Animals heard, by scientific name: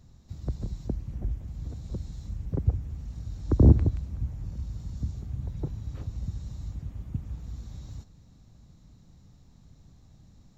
Neotibicen robinsonianus